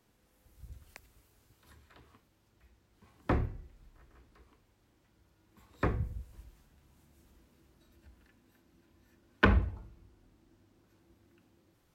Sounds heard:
wardrobe drawer open close